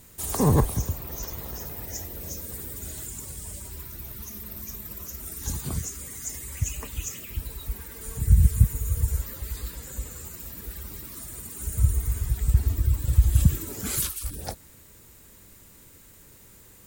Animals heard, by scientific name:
Yoyetta timothyi